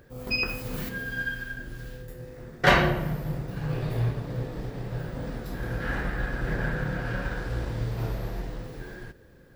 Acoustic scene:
elevator